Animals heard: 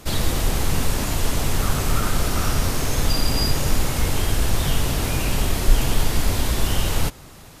American Crow, Black-throated Green Warbler, Ovenbird, Scarlet Tanager